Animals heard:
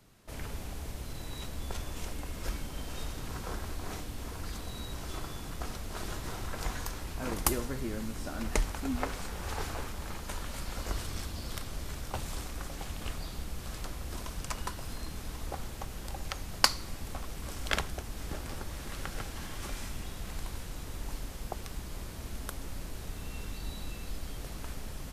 Black-capped Chickadee, Hermit Thrush